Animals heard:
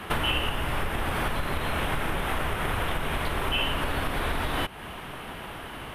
Black-throated Green Warbler, Ovenbird, Scarlet Tanager